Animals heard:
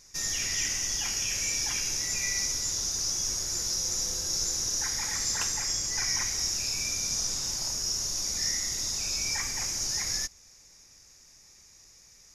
Black-faced Antthrush, Buff-breasted Wren, Hauxwell's Thrush, Russet-backed Oropendola, Thrush-like Wren